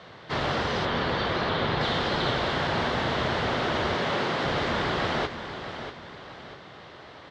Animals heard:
Blackburnian Warbler, Ovenbird